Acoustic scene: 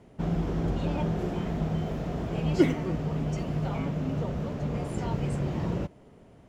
subway